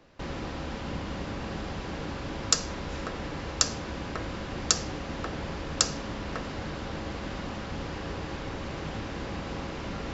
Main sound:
valve